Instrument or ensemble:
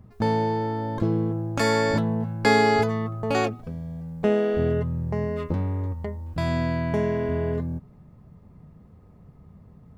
acoustic guitar